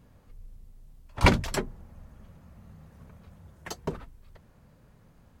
Clip featuring a Mercedes-Benz 190E-16V driver's door being opened and closed. Recorded with a Rode NT1a in the passenger seat, where a listener's head would be.
benz, dyno, door, dynamometer, vehicle, slam, vroom, car, engine, mercedes